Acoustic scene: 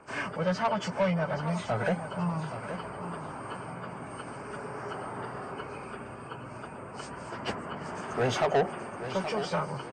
car